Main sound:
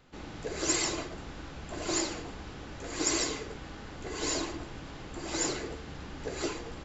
slide rail